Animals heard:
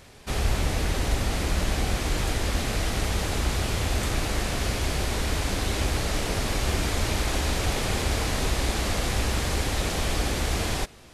Red-eyed Vireo